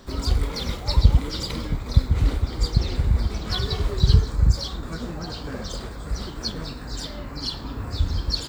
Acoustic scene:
park